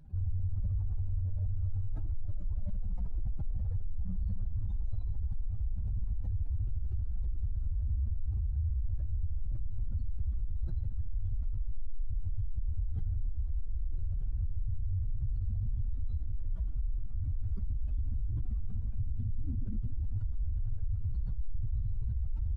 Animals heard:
Eastern Wood pewee